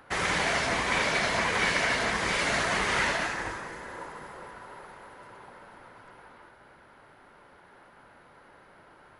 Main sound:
train